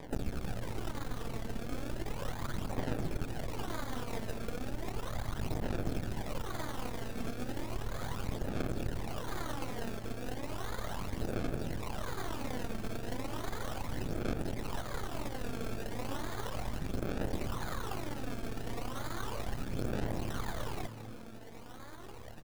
Singapore thunderstorm (binaural)
Binaural recording of a thunderstorm in Singapore on 5 September 2006.